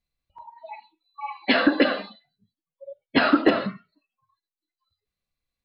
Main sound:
cough